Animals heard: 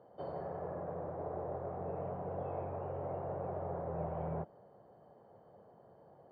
American Robin, Wood Thrush